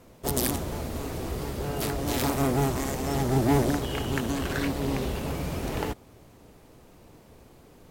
20060518.ground.nesting.bee
buzzing of a solitary bee near her nest (a burrow in the sand), with some birds in background. Don't let the sound fool you, the insect is less than 10 mm long! Sennheiser K6-ME62 iRiver H120 / zumbido de una abeja solitaria en los alrededores de su nido, algunos pajaros al fondo
flickr, nature, bee, insects, field-recording, spring